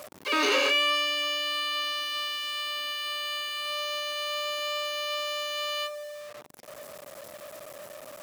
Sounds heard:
bowed string instrument, musical instrument, music